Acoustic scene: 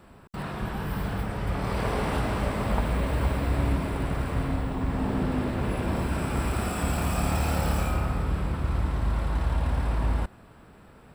street